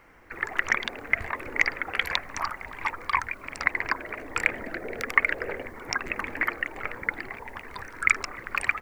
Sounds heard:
stream, water